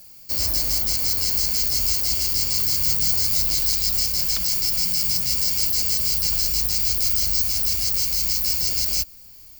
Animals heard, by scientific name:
Cicada orni